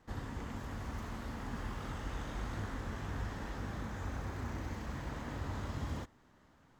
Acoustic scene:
street